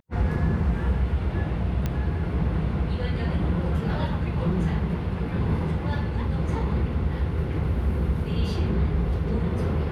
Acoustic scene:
subway